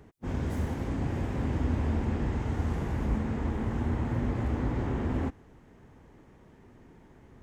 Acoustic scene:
residential area